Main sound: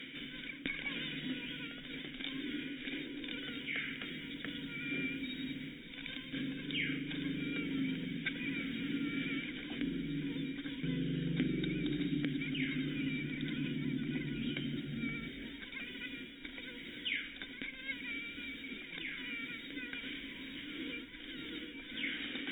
mosquito